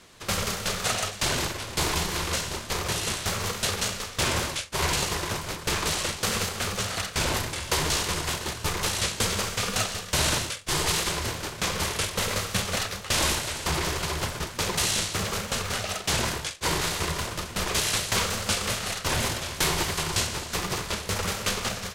AntonMachines perc loop
240bpm 4/4 percussion loop derived from Anton's excellent "Gritty Machines" sample pack. Used Metasynth and selected a preset pattern.
industrial, beats, motors, 240, 4-4, motor, metasynth, machines, industry, gritty, synthesized, loop, machine, percussion, anton, 240bpm